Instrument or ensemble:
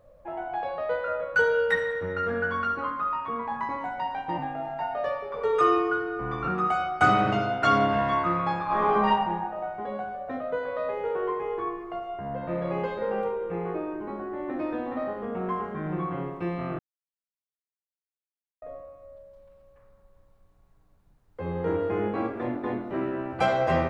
solo piano